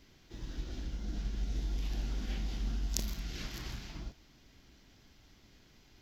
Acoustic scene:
elevator